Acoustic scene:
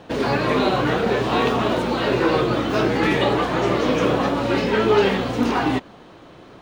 crowded indoor